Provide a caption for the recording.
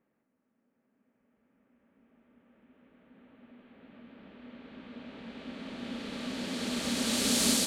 snr whoosh 01 16bitmono
A buildup Whoosh!
fx, effect, buildup, sfx, whoosh